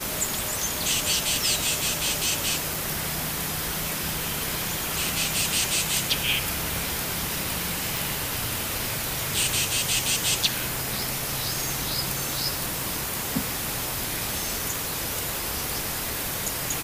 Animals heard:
Rattling Cisticola